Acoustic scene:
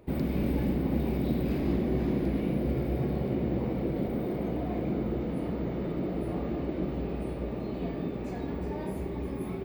subway